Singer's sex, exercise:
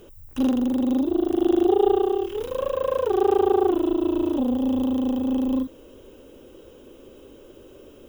female, arpeggios